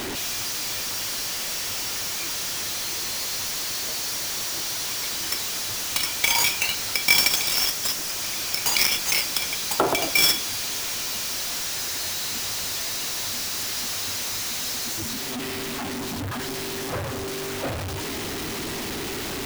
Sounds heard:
cutlery dishes, footsteps, running water